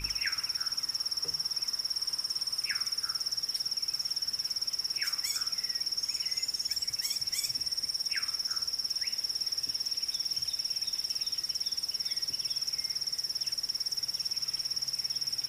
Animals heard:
White-rumped Shrike